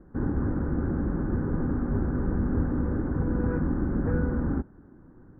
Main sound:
slide rail